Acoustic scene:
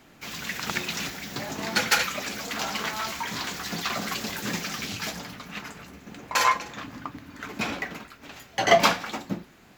kitchen